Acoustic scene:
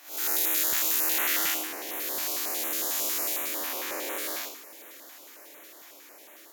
restroom